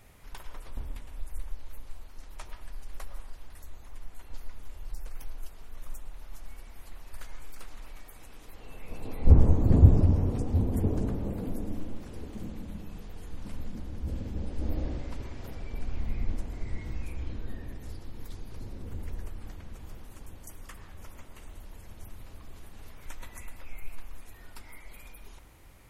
Thunder Roll.
singing, Thunder